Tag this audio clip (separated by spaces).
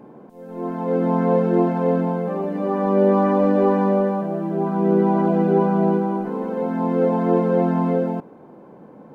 strings synth electronica